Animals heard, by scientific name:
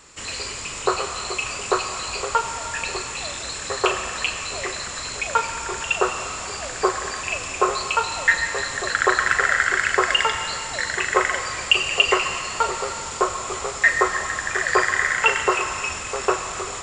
Boana bischoffi, Boana faber, Boana leptolineata, Dendropsophus minutus, Elachistocleis bicolor, Physalaemus cuvieri, Sphaenorhynchus surdus